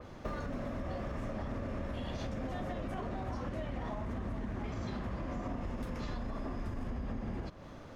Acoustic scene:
subway